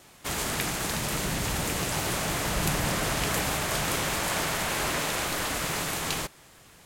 Rain and Thunder in stereo. Recorded using Zoom H5 and XYH-6 Mic